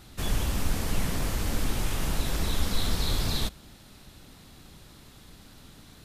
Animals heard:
Ovenbird